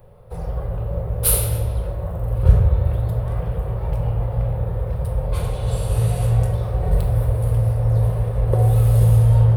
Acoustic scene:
residential area